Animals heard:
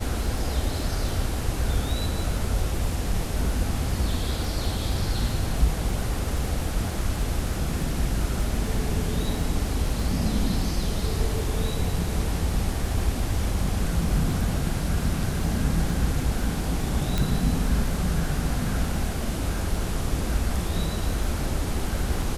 American Crow, Common Yellowthroat, Eastern Wood-Pewee